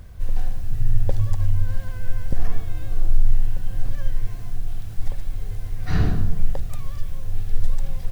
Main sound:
mosquito